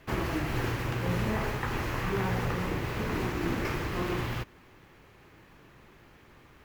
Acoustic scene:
subway station